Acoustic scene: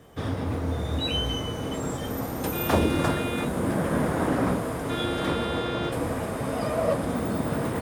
bus